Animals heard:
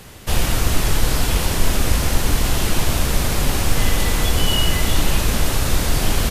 Hermit Thrush